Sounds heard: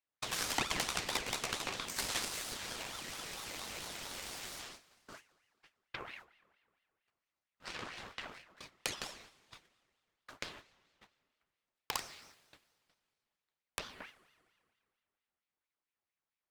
running water